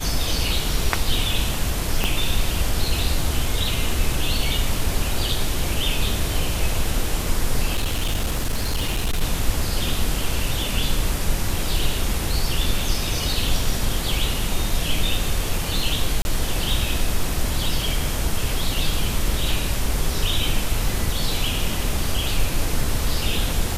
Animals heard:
Indigo Bunting, Red-eyed Vireo